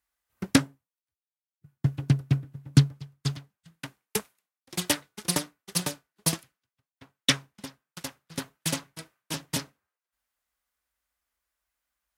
elastic foley 1 irakaz
Me plucking elastic
foley, elastic, pluck